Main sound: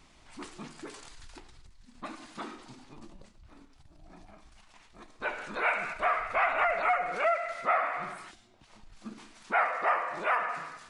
dog bark